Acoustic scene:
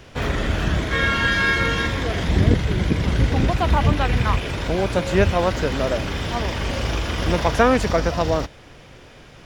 street